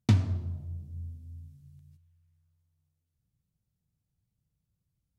Middle Tom Of God Wet 011
pack, middle, drumset, set, drum, realistic, kit, tom